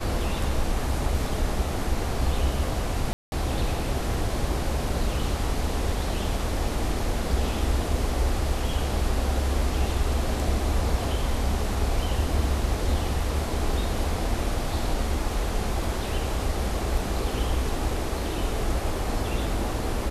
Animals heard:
Red-eyed Vireo